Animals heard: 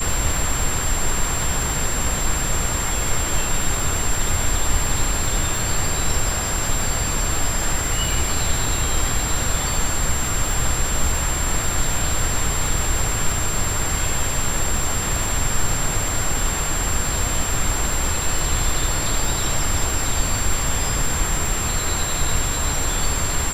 Ovenbird, Winter Wren